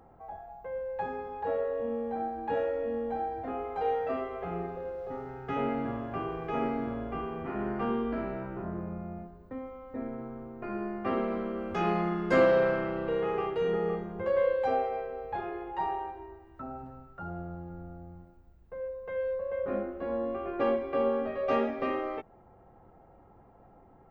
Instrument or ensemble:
solo piano